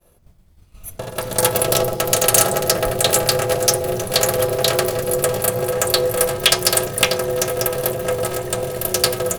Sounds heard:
sink (filling or washing), domestic sounds and home sounds